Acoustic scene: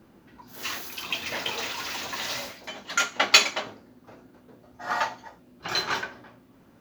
kitchen